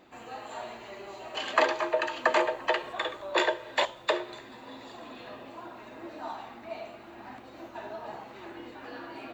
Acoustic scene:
cafe